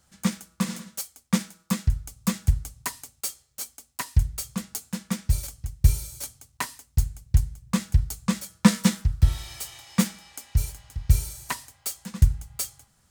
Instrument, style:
drum kit, funk